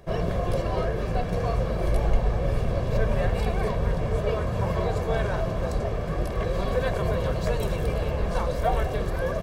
130406 london trafalgarsquare pos2
atmo of london's trafalgar square, recorded by nelson's column. it is late morning and the place is already full of tourists and traffic.
this clip was recorded on the right side of the steps going up to the national gallery. lots of tourist voices from all over the world.
recorded with a zoom h-2, mics set to 90° dispersion.
atmo, city, england, field-recording, london, monument, noisy, people, tourist, traffic